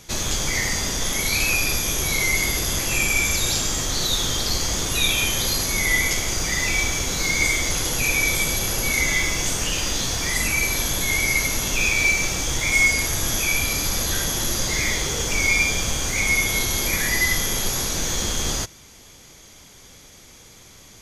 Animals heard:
Amazonian Motmot, Amazonian Pygmy-Owl, Hauxwell's Thrush, unidentified bird